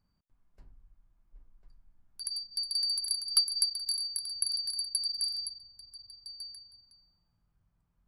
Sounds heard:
bell